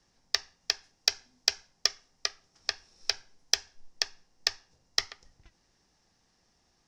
pensil beat on school bench